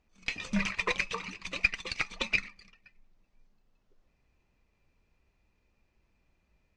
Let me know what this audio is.
Water in a metalic drinkbottle being shaken.